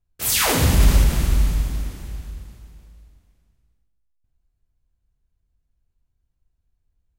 Same as LaserRocket, with more bass. Created with Adobe Audition. See LaserRocket for more info
alien, explosion, future, synthetic